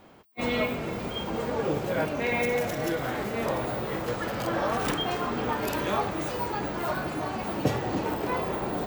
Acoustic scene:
cafe